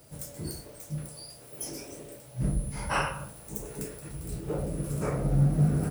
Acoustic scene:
elevator